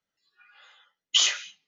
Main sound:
sneeze